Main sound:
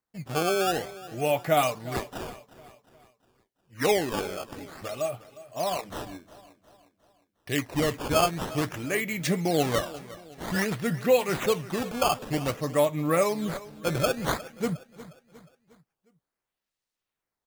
speech